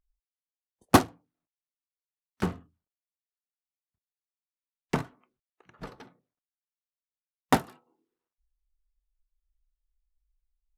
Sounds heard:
thump and thud